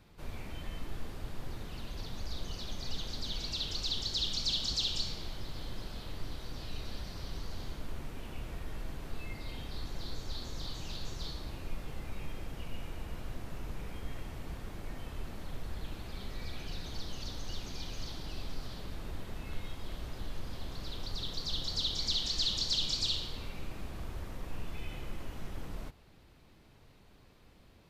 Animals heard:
American Robin, Black-throated Blue Warbler, Ovenbird, Scarlet Tanager, Wood Thrush